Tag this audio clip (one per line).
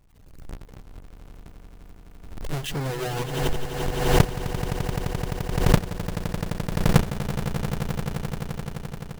punch
wall